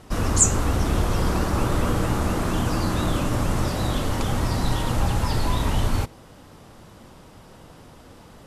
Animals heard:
Rufous-capped Warbler